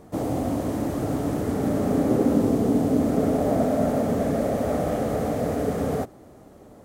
While I was asleep a train and an airplane passed by in the distance. Recorded by my SONY Stereo Dictaphone from the garden.